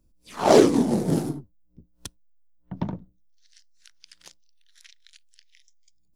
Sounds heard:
packing tape and duct tape, domestic sounds and home sounds